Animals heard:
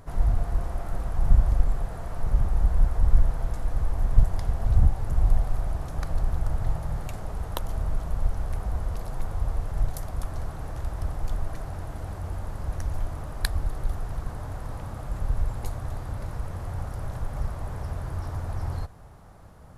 Eastern Phoebe